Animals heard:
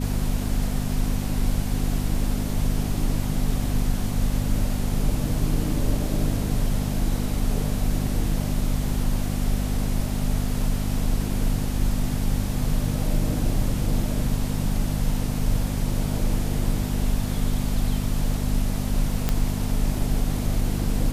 Purple Finch